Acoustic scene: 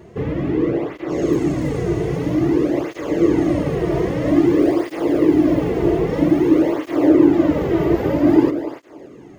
subway